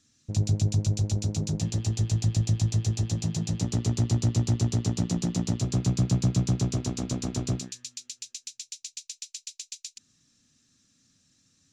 The sound of beating and ticking. Made to give some tension to your scenes.